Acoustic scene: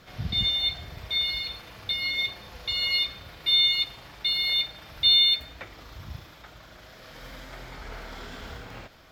residential area